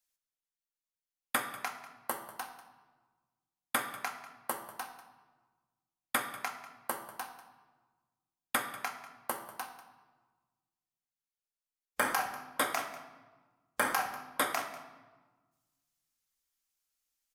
recordings of ping pong. a bit processed so you don`t have to look for "clean" areas.